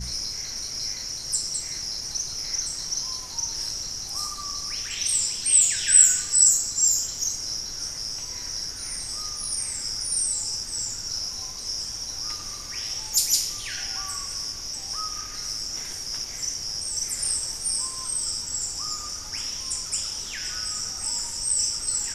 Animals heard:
Gray Antbird, Screaming Piha, Thrush-like Wren, unidentified bird